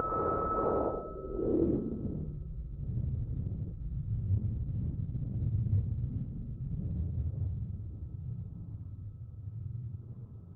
Low Sci-fi Bladerunner
Some weird sci-fi sounds created on the synth, giving me the Bladerunner vibes.